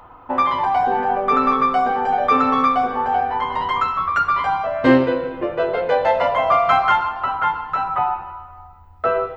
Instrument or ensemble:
solo piano